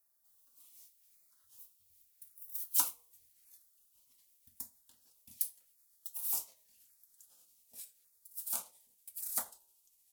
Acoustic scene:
kitchen